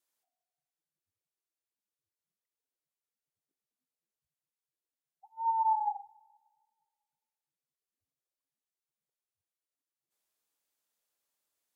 Tawny Owls 2
A stereo field-recording of two male Tawny owls (Strix aluco) hooting. Edited for noise. Rode NT-4+Dead Kitten > FEL battery pre-amp > Zoom H2 line in.
tawny-owl, owl, hoot, strix-aluco